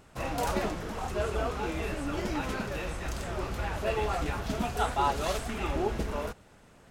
160609 09 Ponto da Linhas Alternativas
Longitude: - 38.96740347
Latitude: - 12.60202748
Elevação: 10 m
Local: Ponto das Topique em frente a Guaimbi
Bairro: Centro
Data: 10\06\16
Hora: 10:21
Descrição: Ponto das Topiques
Gravador: Sony D50
Tags (palavras-chave): Cachoeira Ponto das Topiques em frente a Guaimbi
Duração: 01:54
Autor: Gilmário e Wesley
cachoeira, estaciones, brazil, terminal, linea